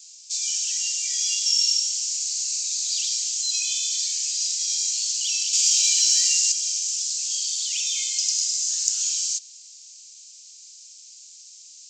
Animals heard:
American Crow, Blue Jay, Eastern Wood pewee, Pine Warbler, Red-eyed Vireo, Wood Thrush